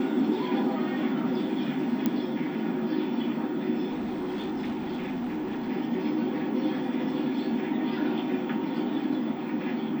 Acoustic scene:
park